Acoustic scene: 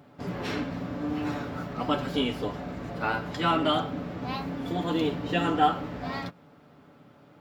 restaurant